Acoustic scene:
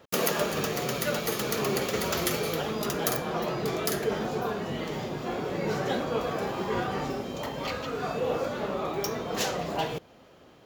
cafe